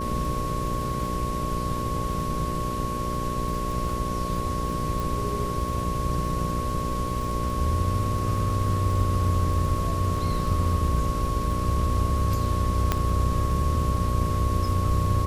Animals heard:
White-tipped Dove